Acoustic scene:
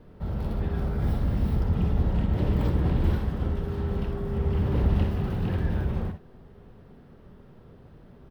bus